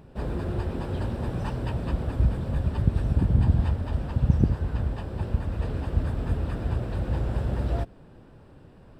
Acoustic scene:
residential area